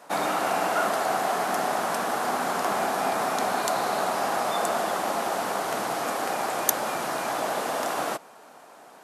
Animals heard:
American Crow